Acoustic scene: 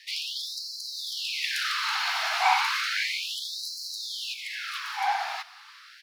residential area